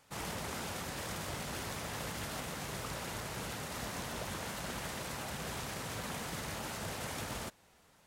Stream Rapids 2
creek, marsh, outdoor, river, stream, streaming, water